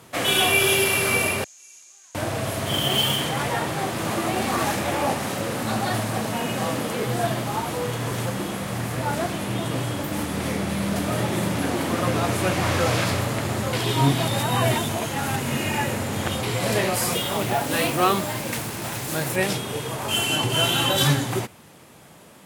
traffic medium throaty nearby covered sidewalk cavernous acoustic street market hall people and movement India
hall, market, movement, sidewalk, India, medium, traffic, cavernous, people, covered, throaty, street, nearby